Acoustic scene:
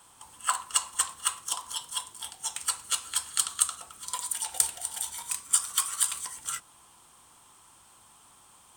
restroom